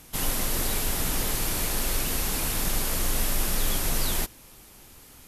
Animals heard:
Yellow-fronted Canary